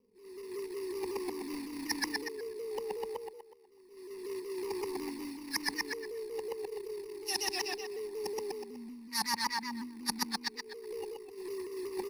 Made by playing a funky little coconut instrument I purchased off a beach vendor in the Philippines and then reversing in Audacity.